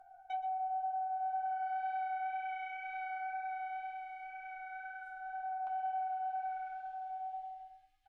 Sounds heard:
wind instrument and woodwind instrument, musical instrument, music